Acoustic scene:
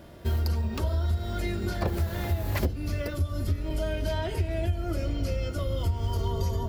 car